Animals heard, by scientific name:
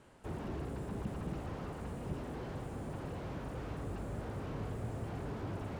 Atrapsalta corticina